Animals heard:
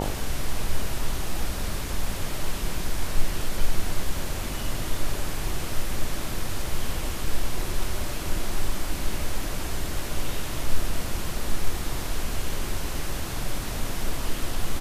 Red-eyed Vireo